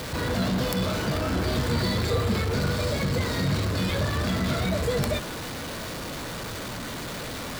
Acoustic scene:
street